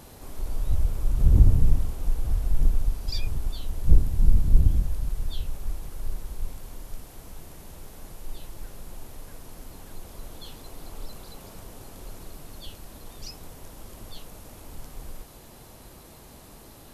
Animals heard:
Hawaii Amakihi